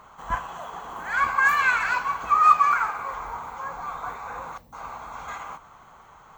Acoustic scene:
park